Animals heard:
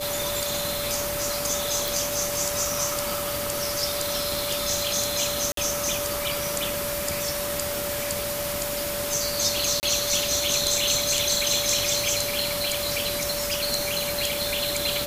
Chestnut-throated Apalis, Gray Apalis